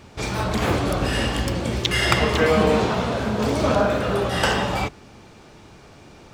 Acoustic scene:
restaurant